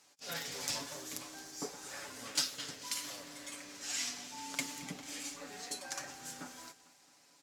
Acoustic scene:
restaurant